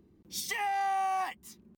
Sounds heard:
yell, shout, human voice